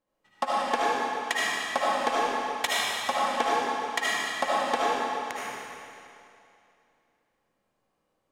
JV bongo loops for ya 3!
Closed micking, small condenser mics and transient modulator (a simple optical compressor he made) to obtain a 'congatronic' flair. Bongotronic for ya!
congatronics, loops, samples, tribal, Unorthodox